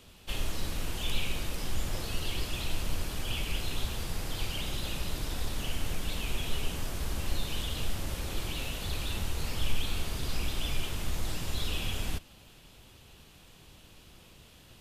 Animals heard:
Red-eyed Vireo